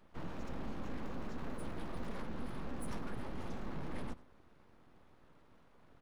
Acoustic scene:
car